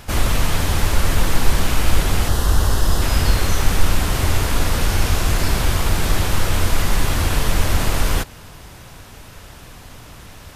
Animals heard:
Black-throated Green Warbler, Northern Parula